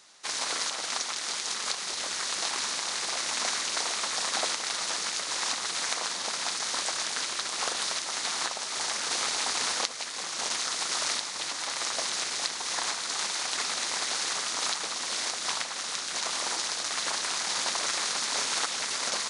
FOUNTAIN 3MINS
Fountain located in downtown Saskatoon, Canada, recorded by David Puls on September 10th 2009.
The source was captured with a matched pair of Josephson C42 microphones through a Rolls phantom power unit and into a Tascam DR-07 portable solid-state recorder. The files were then loaded into Pro Tools for editing (removal of cars, jets, voices etc). This is an excerpt from the original 20 minute recording.
Please note: Being a small fountain the water didn't sound 'wet' enough. The original file actually sounded like paper being crumpled or a fierce fire. We therefore slowed the recording down by one octave in Cool Edit Pro which gave the sound we wanted.
canada, fountain, saskatoon, splash, splashing, splatter, water, wet